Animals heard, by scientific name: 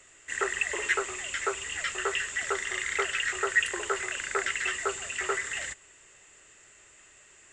Boana bischoffi, Boana faber, Physalaemus cuvieri, Sphaenorhynchus surdus